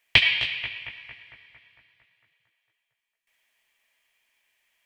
BATTERIE PACK 2 - Dubby stick delays
BATTERIE 02 PACK is a series of mainly industrial heavily processed beats and metallic noises created from sounds edited within Native Instruments Batterie 3 within Cubase 5. The name of each file in the package is a description of the sound character.